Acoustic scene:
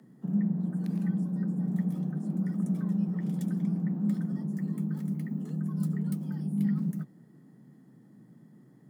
car